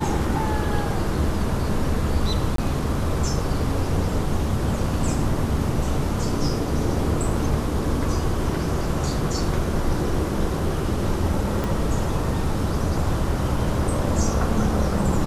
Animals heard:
Great Kiskadee, Rufous-capped Warbler